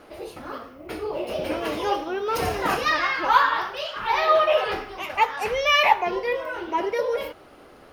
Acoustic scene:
crowded indoor